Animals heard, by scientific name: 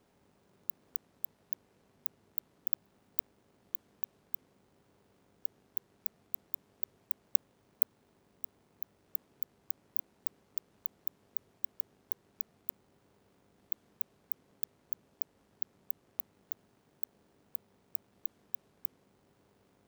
Cyrtaspis scutata